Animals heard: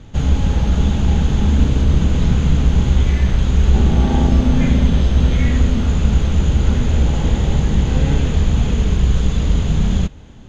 Long-tailed Manakin